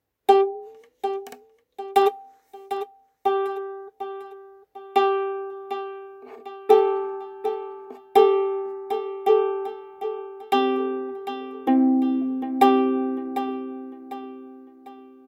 playing around and strumming a ukelele
field-recording, music, ukelele